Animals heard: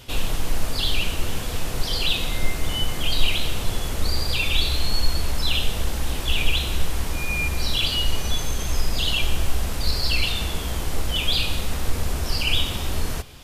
Black-throated Green Warbler, Eastern Wood pewee, Hermit Thrush, Red-eyed Vireo